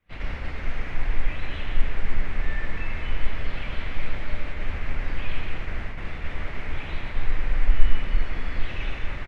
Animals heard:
Black-throated Blue Warbler, Hermit Thrush, Ovenbird, Red-eyed Vireo